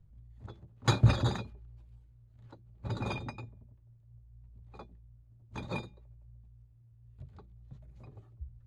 Opening, Unloading a Box of Bottles FF398
Opening box, taking bottles out of box, placing bottles on hard surface, glass bottles clinking
bottles, clinking, Opening-box